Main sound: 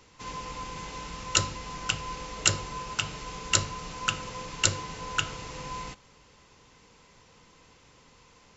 valve